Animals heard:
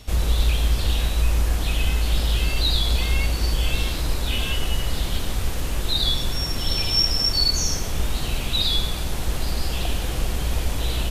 Black-throated Green Warbler, Blue-headed Vireo, Eastern Wood pewee, Red-breasted Nuthatch, Red-eyed Vireo